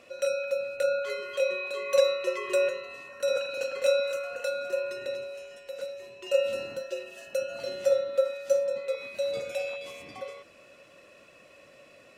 cowbells in southern tirol
recorded with a tascam dr 100
animals, nature, cows, bells, farm